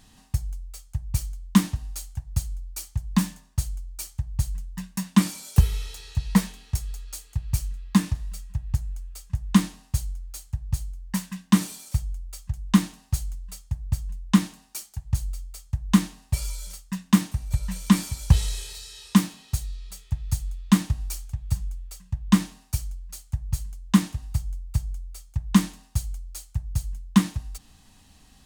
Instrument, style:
drum kit, hiphop